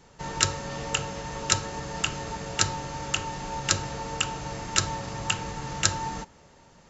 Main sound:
valve